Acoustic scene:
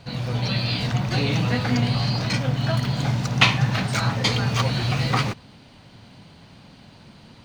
restaurant